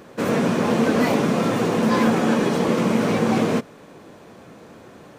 NYC Metro sounds